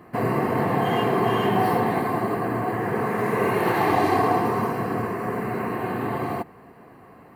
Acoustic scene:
street